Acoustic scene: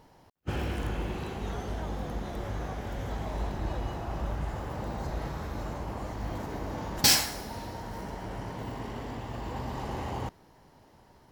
street